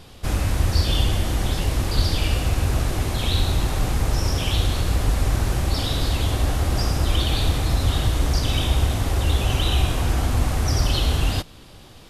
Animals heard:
Red-eyed Vireo